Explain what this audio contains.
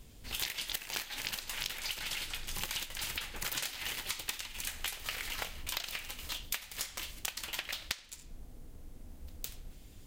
cards edit
Composite of shuffling playing cards and flicking the deck in the air. Recorded on minidisk with a Sony ECM-99 stereo microphone.
effect, environmental-sounds-research, human, random, soundeffect